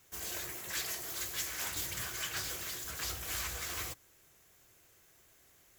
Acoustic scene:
kitchen